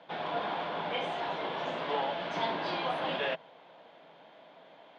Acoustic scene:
subway